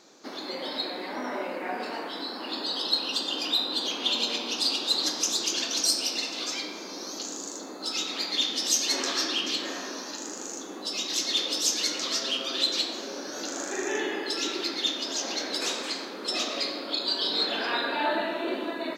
20060312.swallow.patio
patio ambiance with swallow singing in foreground and voices in background / ambiente de un patio con una golondrina cantando y voces detras
birds, city, south-spain, nature, field-recording